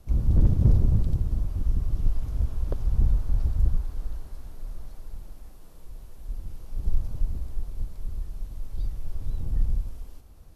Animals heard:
Hawaii Amakihi